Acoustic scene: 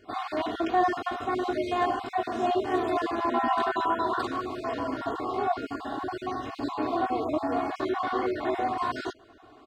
crowded indoor